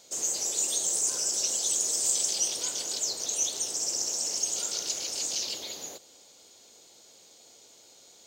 Spring pine forest ambiance. Warbler, Serin, Chaffinch, Crow and Blackbird can be heard among others, along with soft wind on trees and some insects flying around. Wind strength increases by 1:40, and at 4:30 an aircraft overheads but other than that quite pristine. Sennheiser MKH30+MKH60 into Shure FP24 and Edirol R09 recorder.
Recorded near Hinojos (S Spain)